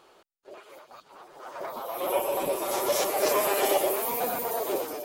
space fart
A highly distorted flatulation sound done with the mouth (mouth fart)
distorted, human, flatulation